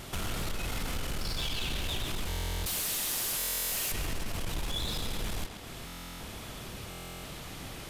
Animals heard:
Blue-headed Vireo, Red-eyed Vireo